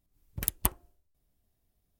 old crt monitor button turn on 01
The power button of an old CRT monitor is turned on.
Recorded with the Fostex FR-2LE and the Rode NTG-3.
button, crt, display, monitor, old, power, press, switch, tube